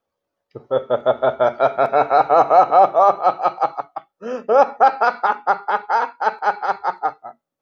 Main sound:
laughter